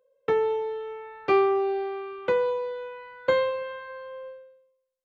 Four notes (A4,G4,B4,C5) played one after the other at 60 bpm, generated by an online MIDI editor.